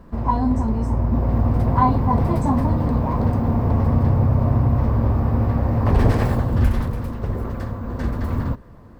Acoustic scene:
bus